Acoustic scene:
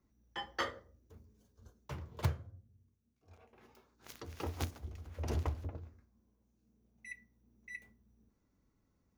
kitchen